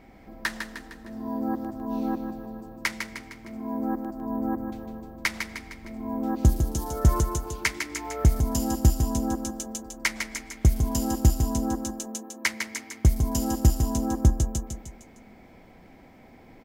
This is a beat i made on easybeats app . its a calm dark sounding type of instrumental.
beat, chill, dark, Hiphop, instrumental, lofi, music, Rap, RnB, slow